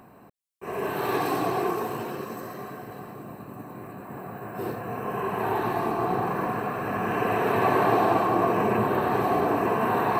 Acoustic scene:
street